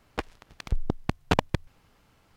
Short clicks and pops recorded from a single LP record. I carved into the surface of the record with my keys and then recorded the sound of the needle hitting the scratches.